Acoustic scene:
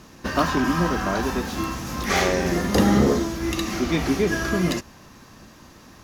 restaurant